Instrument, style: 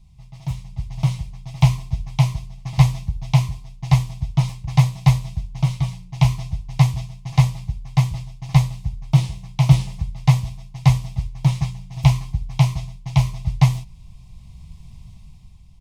drum kit, neworleans